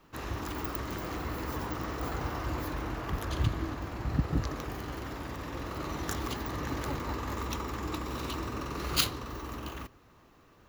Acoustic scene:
street